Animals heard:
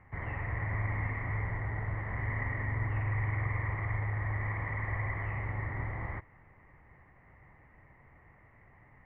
Veery